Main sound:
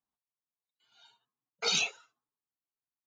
sneeze